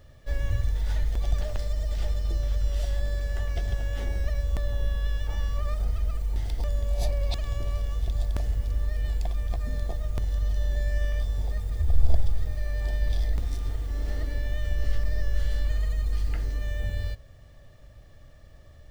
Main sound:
mosquito